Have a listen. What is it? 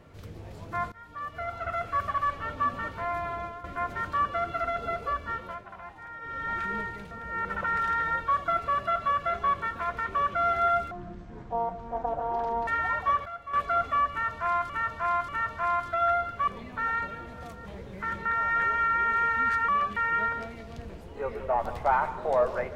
This is a recording of the horses warming up in the paddock at Arapahoe Park in Colorado.